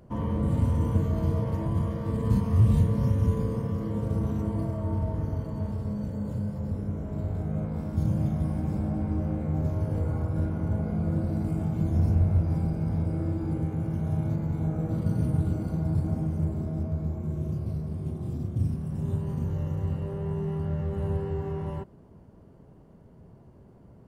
Dark Cave Horns Fantasy Creatures War Thriller Scary Atmo Ambience Atmosphere Surround North